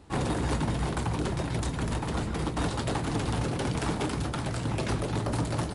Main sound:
rain